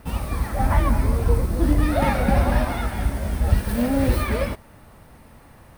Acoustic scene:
park